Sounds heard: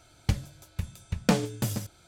drum kit, percussion, musical instrument, music